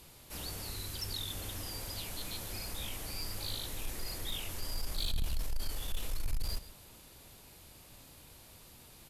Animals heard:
Eurasian Skylark